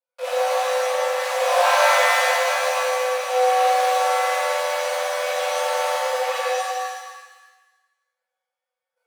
Starting the engine of my car.